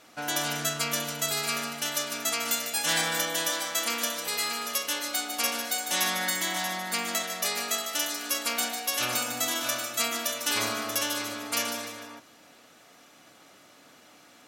I created this perfect loop using nothing but Audacity.